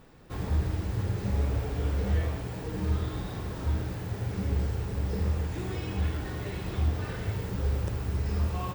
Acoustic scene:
cafe